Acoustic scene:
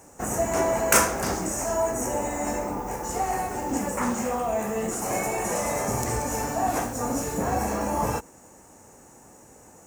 cafe